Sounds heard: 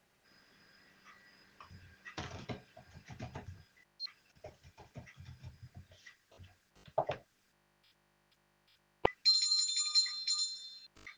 bell ringing, keyboard typing